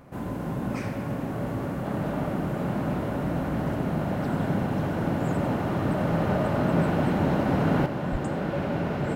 Brno's street ambience excerpt. Cars and trams passing by from different sides and at different distances, birds, people, noise.
Recorded in Brno at Udolni street, using Tascam recorder, windscreen and tripod.
In case you use any of my sounds, I will be happy to be informed about it, although it is not necessary. Recording on request of similar sounds with different technical attitude, procedure or format is possible.